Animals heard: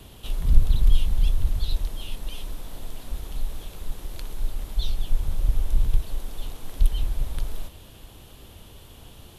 Hawaii Amakihi